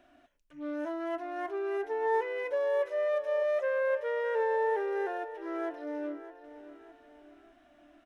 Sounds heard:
wind instrument and woodwind instrument, musical instrument, music